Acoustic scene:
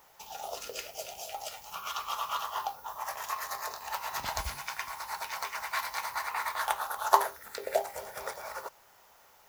restroom